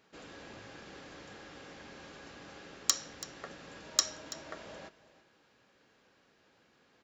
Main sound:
valve